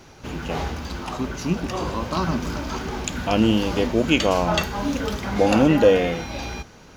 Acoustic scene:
restaurant